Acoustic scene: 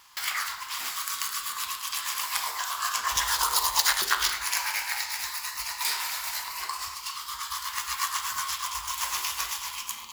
restroom